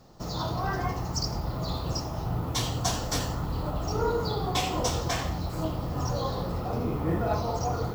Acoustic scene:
residential area